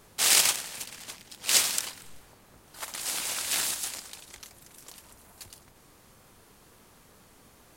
Movement of dry leaves bush
bush, foliage, leaf, leaves, rustle, rustling, texture, tree